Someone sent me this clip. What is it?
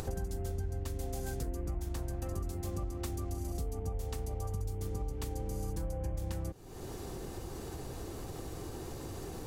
Kawaii Logo
Playful, silly and lightweight loopable electronic track with non-intrusive sounds.
ambient, animation, anime, cartoon, cute, dance, edm, electronic, electronica, funny, happy, intro, kawaii, logo, loop, music, outro, playful, positive, relaxing, silly, soundtrack, sweet, underscore, vlog